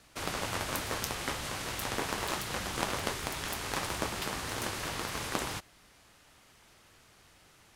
Under the Awning, Light Rain
Late afternoon. Sitting under an awning in my Long Island, NY backyard listening to rain. Recorded with a Zoom H1n.